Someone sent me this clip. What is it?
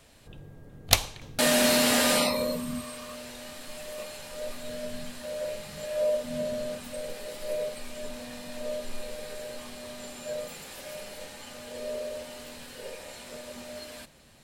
Recorded when using dust collector